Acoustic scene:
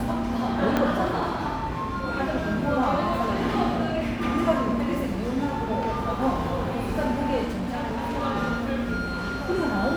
cafe